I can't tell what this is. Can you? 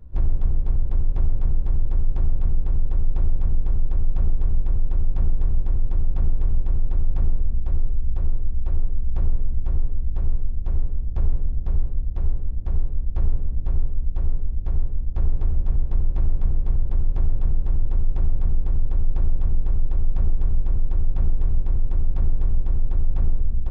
Drum Test
Because everyone needs suspense drums.
Easily loopable drum sound perfect for creating a feeling of tension.
Created using Musescore 2 (A music notation software), and Mixcraft 5.
Loop, Drums, suspense, Orchestral